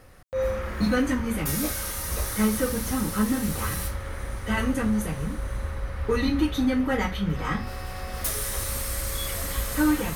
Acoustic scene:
bus